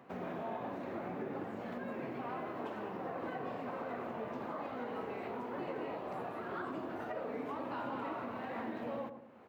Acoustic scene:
crowded indoor